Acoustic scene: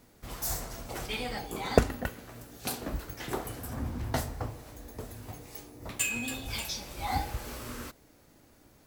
elevator